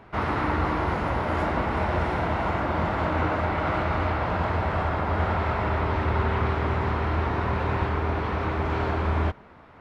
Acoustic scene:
street